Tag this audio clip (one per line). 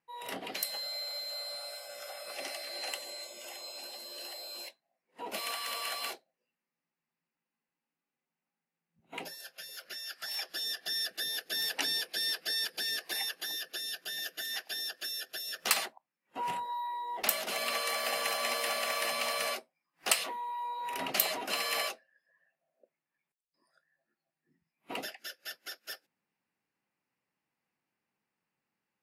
600
color
device
epson
inkjet
noisy
office
old
printer
printing
stylus